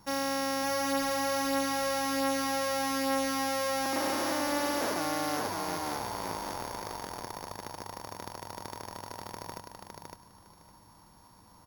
A long beep from the Mute-Synth-2 breaks down, pitches down and eventually turns to a sucession of individual clicks (pulses).